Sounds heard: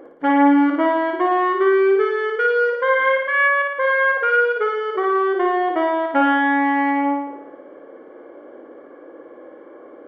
wind instrument and woodwind instrument, musical instrument, music